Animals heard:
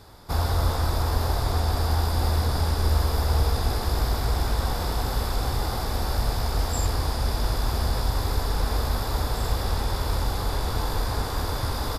Black-capped Chickadee